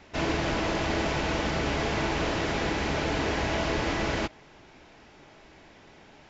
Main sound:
fan